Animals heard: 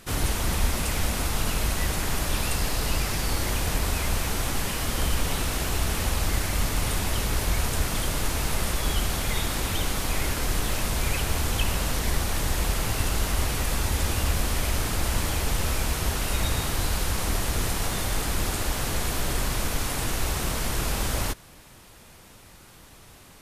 Black-headed Grosbeak, Orange-crowned Warbler